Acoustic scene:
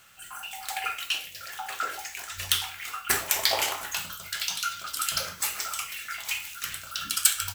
restroom